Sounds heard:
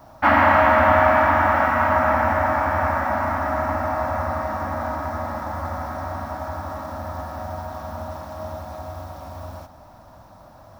gong, percussion, musical instrument, music